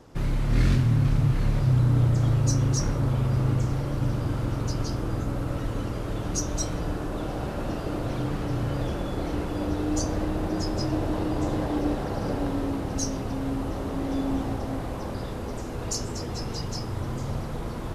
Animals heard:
Rufous-capped Warbler